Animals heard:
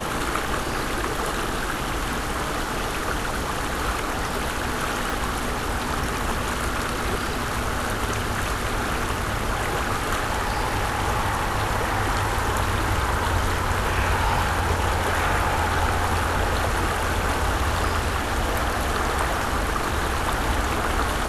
American Woodcock